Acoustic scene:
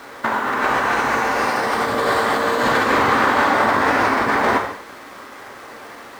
street